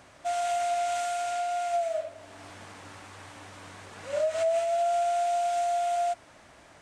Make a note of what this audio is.
Steam Whistle at the Barncroft Mill Engine in Lancashire. Ambient escaping steam sound from a vent between blasts of whistle. Whistle was sounded once. Edited to give four blasts. Audio taken from a video camera recording
Barncroft-mill-engine-steam-whistle, field-recording, Live-steam